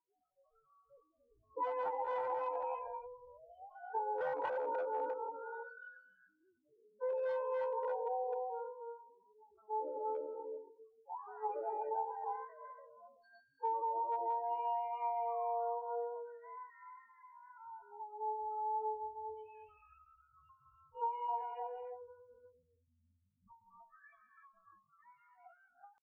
Metal creaking
This was recorded with an H6 Zoom recorder in Zita Park. I used an old sort of merry go round to make this as I thought it could be used for something old opening like a door.